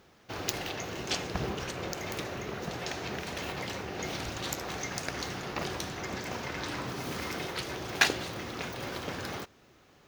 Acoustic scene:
residential area